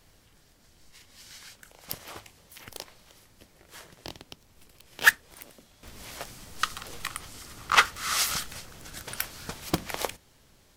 carpet 07d leathersandals onoff
Getting leather sandals on/off. Recorded with a ZOOM H2 in a basement of a house, normalized with Audacity.
footstep, footsteps